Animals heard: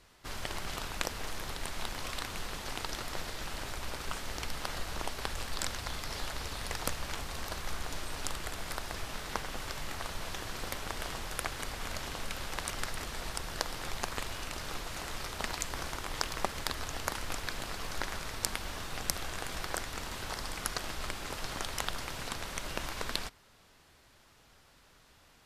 Ovenbird